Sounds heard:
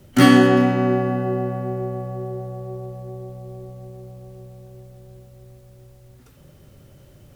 acoustic guitar, strum, guitar, plucked string instrument, musical instrument, music